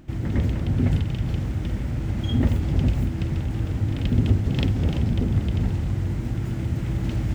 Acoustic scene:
bus